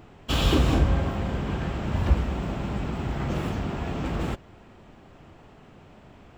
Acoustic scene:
subway